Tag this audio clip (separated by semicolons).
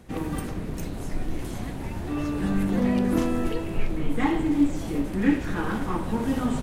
announcement; platform; railway; station; train